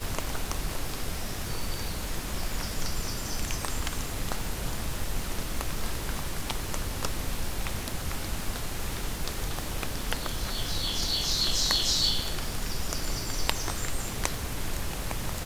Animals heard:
Black-throated Green Warbler, Blackburnian Warbler, Ovenbird